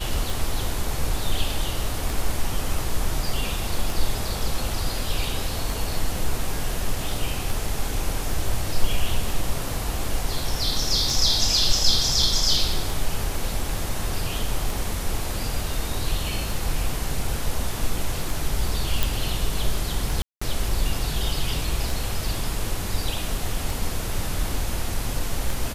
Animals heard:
Eastern Wood pewee, Ovenbird, Red-eyed Vireo